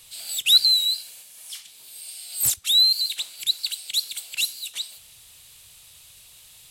Insulation Board Scraping Against Glass Various
Smash, Friction, Hit, Boom, Impact, Bang, Tool, Crash, Plastic, Steel, Tools, Metal